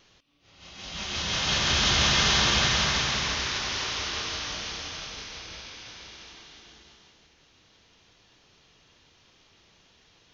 Alien Welding 2
Bzzt! Bzzt! Construction worker Zorbex welds away at a massive steel alloy beam. Yeah, that's pretty much it. If this describes your sound needs you've found the perfect sound! Made by paulstreching my voice.
alien, arc, construction, factory, industrial, metal, science-fiction, sci-fi, spark, weld, welder, welding, zap